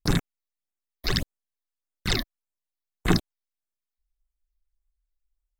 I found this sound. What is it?
cheap chinese clock machine, recorded with SM58